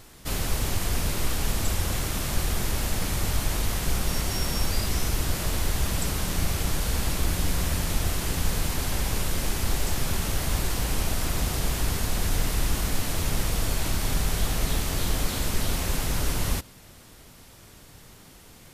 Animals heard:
Black-throated Green Warbler, Ovenbird